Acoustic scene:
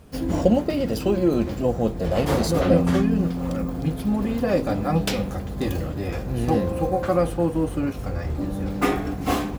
restaurant